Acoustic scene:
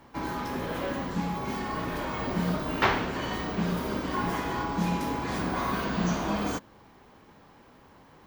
cafe